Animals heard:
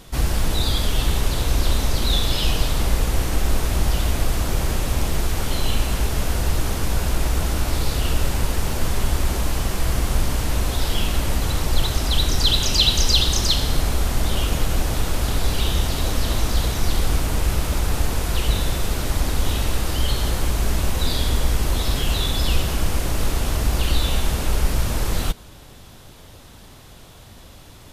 Blue-headed Vireo, Ovenbird, Red-eyed Vireo